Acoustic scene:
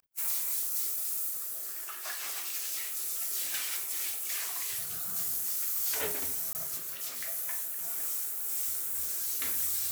restroom